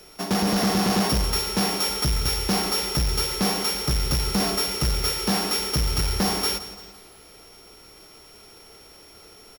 Rock drum loop
Just me messin' around on my e-drums.